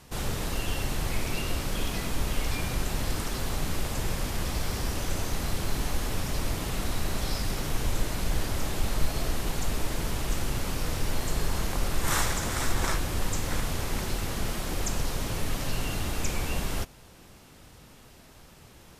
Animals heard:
American Robin, Black-throated Green Warbler, Least Flycatcher